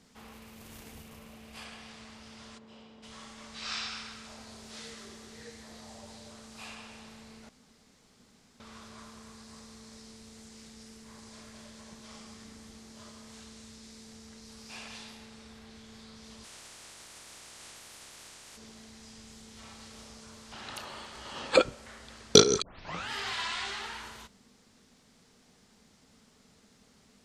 georgia informationcenter burpsqueak
A rest stop just inside the Georgia border on I-95 recorded with DS-40 and edited in Wavosaur.
field-recording, road-trip